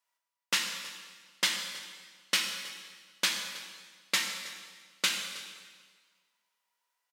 Tiptop SD 133
modular snare tiptop drum
drum, modular, snare, tiptop